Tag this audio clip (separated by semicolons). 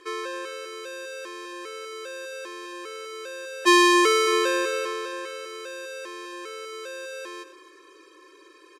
alarm; alert; alerts; cell; cellphone; mojomills; phone; ring; ring-tone; ringtone